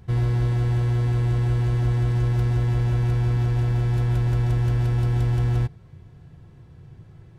Electric organ with spinning Leslie speaker cabinet turned on while the speaker winds up, then off again. Close miked with a Sony-PCMD50 in an XY pattern.
turn-on, organ, electric, cabinet, rotating, sexy-leslie, speaker, spinning, buzz, wind-up, leslie